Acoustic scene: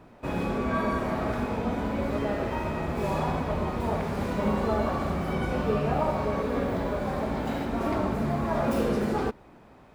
cafe